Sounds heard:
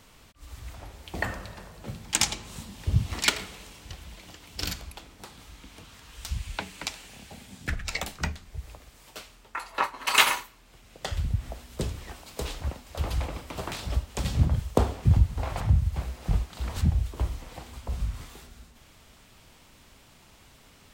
door open close, footsteps, keychain